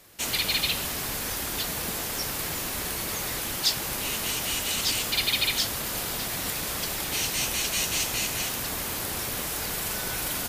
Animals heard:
Rattling Cisticola